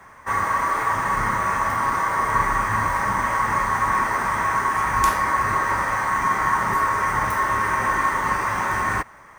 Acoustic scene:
restroom